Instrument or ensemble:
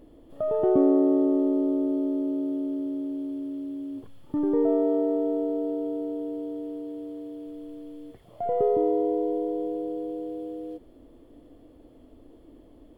electric guitar